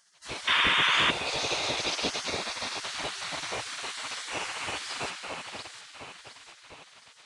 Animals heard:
Iiwi, Red-billed Leiothrix